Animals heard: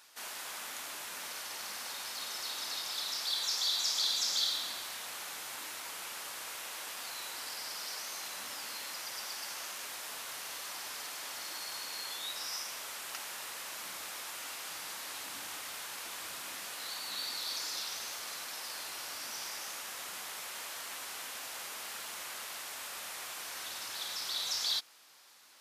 Black-throated Blue Warbler, Black-throated Green Warbler, Chipping Sparrow, Hooded Warbler, Ovenbird